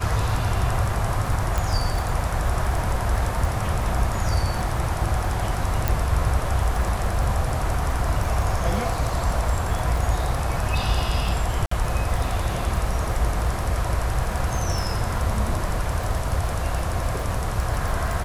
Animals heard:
Red-winged Blackbird